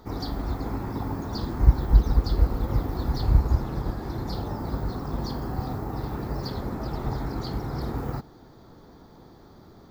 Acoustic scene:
park